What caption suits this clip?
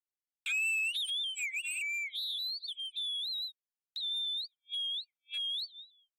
Alien birds warbling.